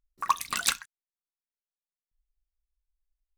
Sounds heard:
splash and splatter, liquid